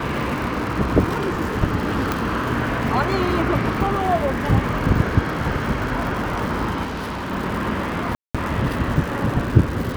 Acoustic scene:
street